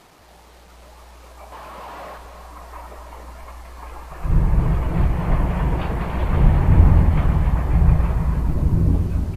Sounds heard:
thunder, thunderstorm